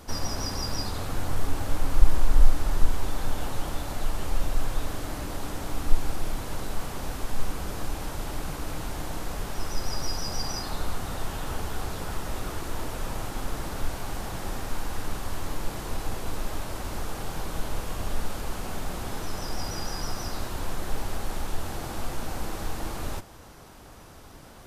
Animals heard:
Purple Finch, Yellow-rumped Warbler